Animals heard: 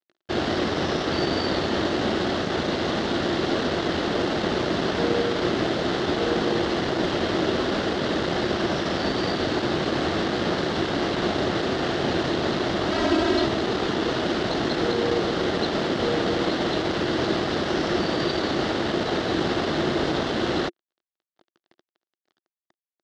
Black-throated Green Warbler, Red Crossbill